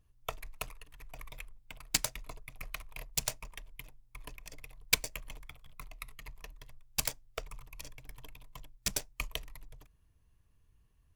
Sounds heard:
typing, domestic sounds and home sounds